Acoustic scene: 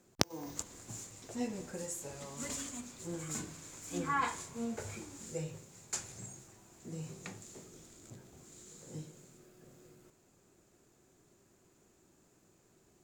elevator